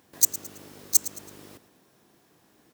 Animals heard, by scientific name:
Eupholidoptera megastyla